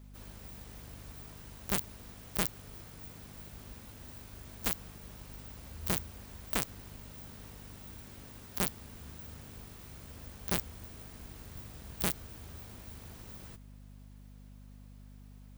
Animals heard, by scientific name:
Poecilimon veluchianus